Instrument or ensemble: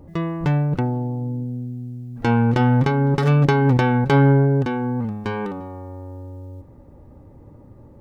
acoustic guitar